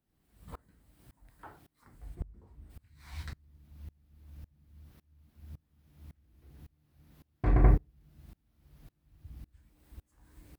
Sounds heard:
footsteps, wardrobe drawer open close